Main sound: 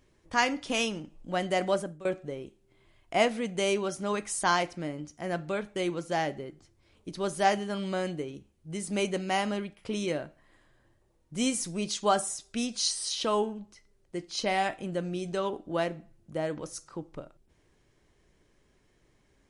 speech